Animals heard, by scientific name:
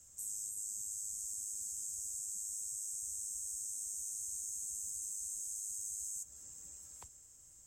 Tibicina haematodes